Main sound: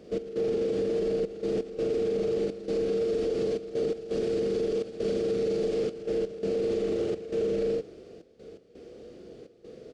singing